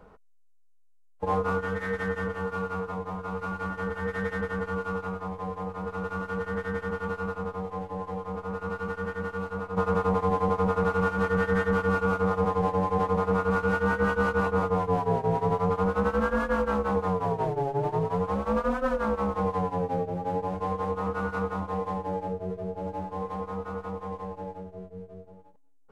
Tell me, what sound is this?
FactoryFusionator 3: Machinery used to mfg transportation pods for the SynGlybits.